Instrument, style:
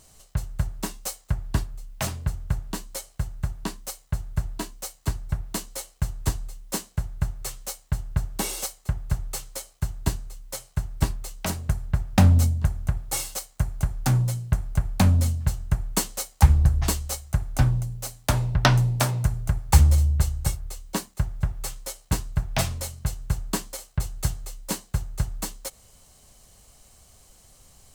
drum kit, latin